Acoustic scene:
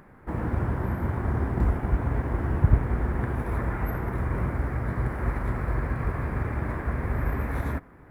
street